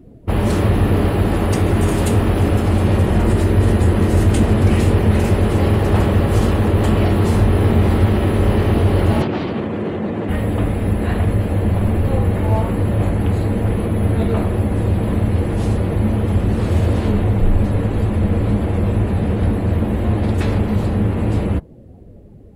shop refrigerator3
Hum of the refrigerator in the super market.
See also in the pack.
Recorded: 08.03.2013.